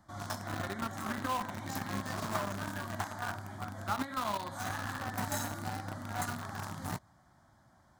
20091217.22.breakfast.bar
typical noisy bar ambiance at breakfast time, voices speaking in Spanish. noise of store blinds being raised manually. Recorded in Seville (Plaza de la Encarnacion) during the filming of the documentary 'El caracol y el laberinto' (The Snail and the labyrinth), directed by Wilson Osorio for Minimal Films. Olympus LS10 recorder internal mics
bar, voice